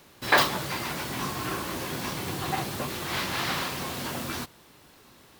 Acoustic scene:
elevator